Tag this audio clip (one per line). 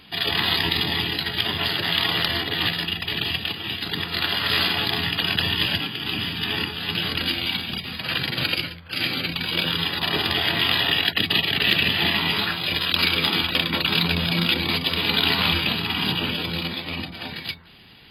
grinding
scrape
plastic-tube